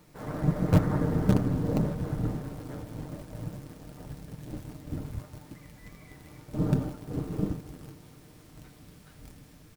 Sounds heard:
thunder, thunderstorm